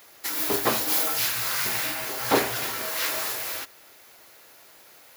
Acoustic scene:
restroom